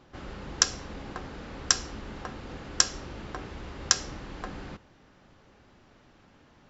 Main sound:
valve